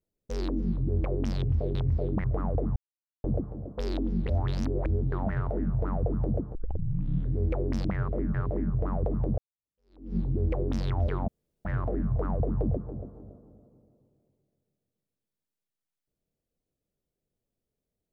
Dark, acidic drum & bass bassline variations with beats at 160BPM